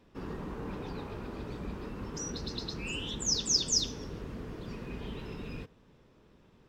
agua23 14may2008
san-mateo-county, alpine-lake